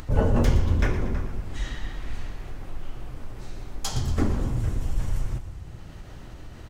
Elevator ascending two floors. Minor peaking when the doors open/close. Sound of my breathing. Recorded at Shelby Hall, The University of Alabama, spring 2009.